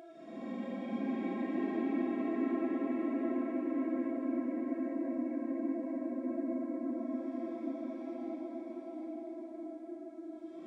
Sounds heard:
plucked string instrument, musical instrument, music